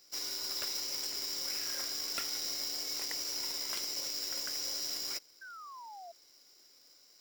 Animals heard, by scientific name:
Boana lundii, Dendropsophus cruzi